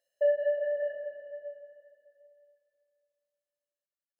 archi sonar 04
I created these pings to sound like a submarine's sonar using Surge (synthesizer) and RaySpace (reverb)